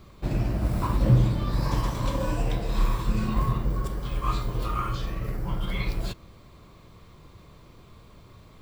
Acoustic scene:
elevator